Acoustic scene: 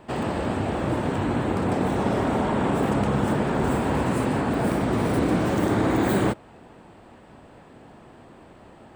street